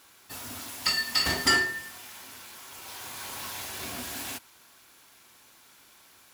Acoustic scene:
kitchen